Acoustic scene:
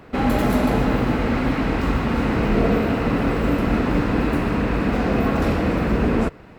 subway station